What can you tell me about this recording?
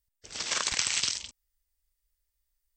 Filthy Sound (e)
Sound of leafs being crushed. Then processed so it sounds filthy and creepy. Recorded with a phone and edited with audacity.